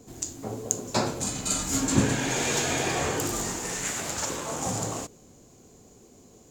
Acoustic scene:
elevator